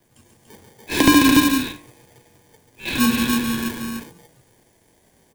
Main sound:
sniff